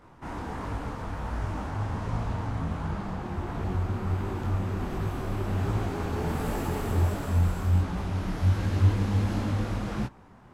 street noise on 3rd st and 94 hwy on ramp